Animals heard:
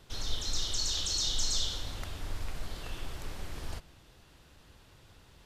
Ovenbird, Red-eyed Vireo